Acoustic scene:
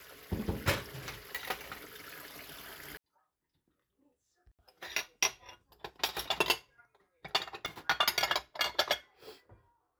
kitchen